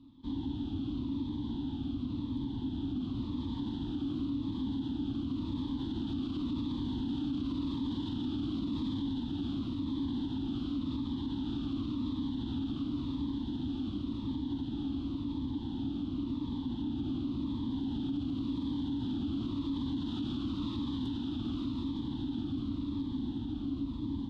Location Windy Forest
some wind i recorded in a local woods. the trees were bare.